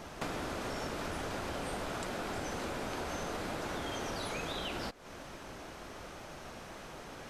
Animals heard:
Rufous-breasted Wren